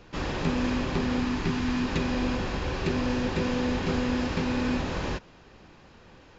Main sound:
slide rail